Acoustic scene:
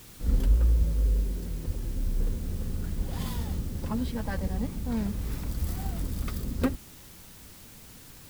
car